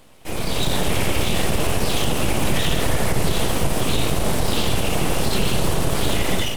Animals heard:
Red-eyed Vireo, Wood Thrush